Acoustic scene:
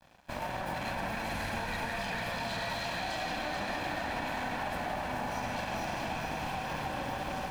subway station